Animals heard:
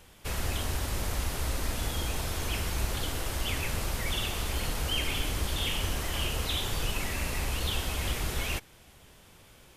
American Robin